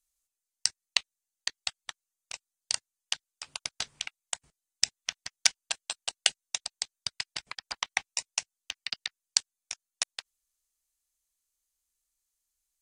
Sound of "clicks", made using a playstation 2 joystick, recorded with a very simple microphone and edited to be cleaner.
button, buttons, click, clicks, joystick, playstation, press, pressing, ps2